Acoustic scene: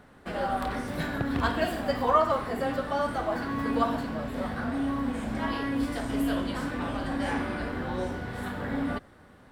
cafe